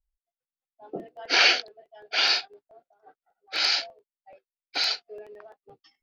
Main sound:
sniff